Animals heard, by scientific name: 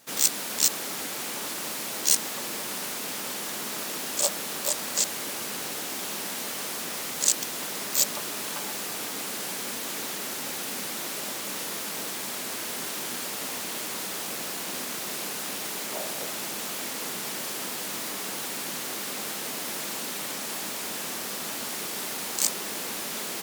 Gomphocerippus rufus